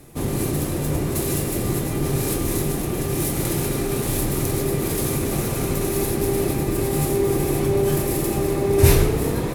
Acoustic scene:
subway station